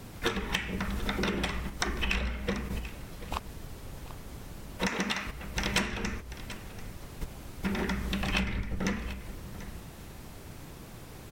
This sound is recorded by Philips GoGear Raga player.
There is unlocking door by middle big key.